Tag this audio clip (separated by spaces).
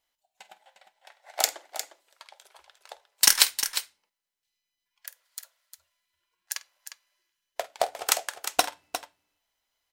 gun rifle reload weapon m4